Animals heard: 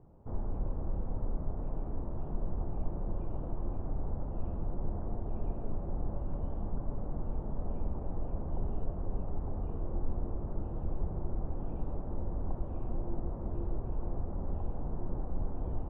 Red-eyed Vireo